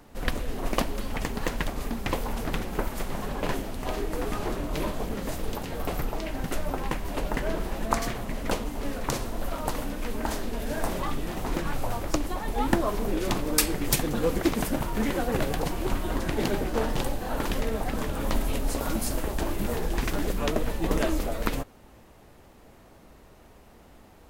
0018 Footsteps stairs
People walking stairs and talk. Metro station.
20120112
field-recording, korean, seoul, stairs, voice